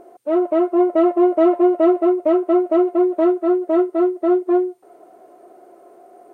Different examples of a samba batucada instrument, making typical sqeaking sounds. Marantz PMD 671, OKM binaural or Vivanco EM35.
brazil, drum, groove, pattern, percussion, rhythm, samba, squeak, squeal